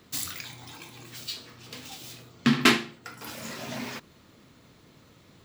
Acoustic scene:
restroom